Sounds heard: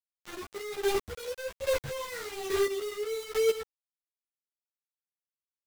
singing, human voice